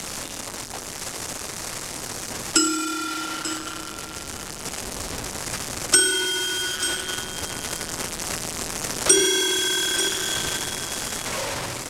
Half-assed multisampling of highly damaged toy piano in my grandmother's attic. One strike of each key, then some random hits and glissandos. Recorded with a Sony PCM-D50
broken, glissando, instrument, notes, out-of-tune, piano, toy